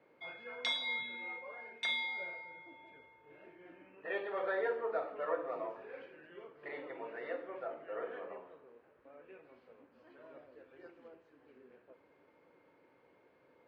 Second bell to race #3
Recorded 2012-09-29 12:30 pm.